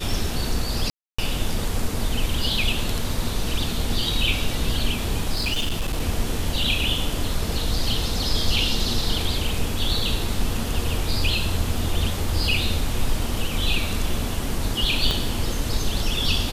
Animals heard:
Indigo Bunting, Ovenbird, Red-eyed Vireo